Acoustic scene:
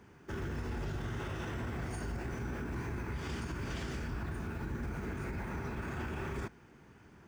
residential area